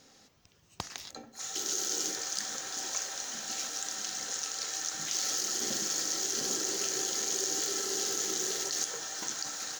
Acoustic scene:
restroom